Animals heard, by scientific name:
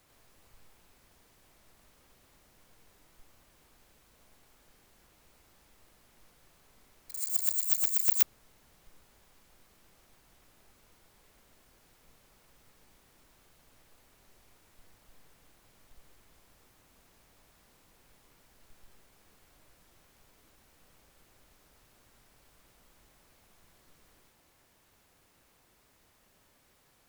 Parnassiana chelmos